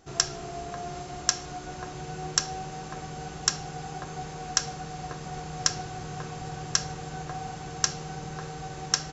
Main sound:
valve